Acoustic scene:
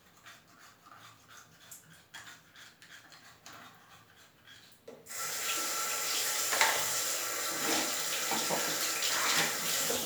restroom